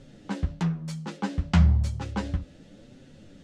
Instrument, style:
drum kit, latin